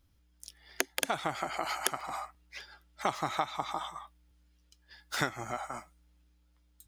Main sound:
laughter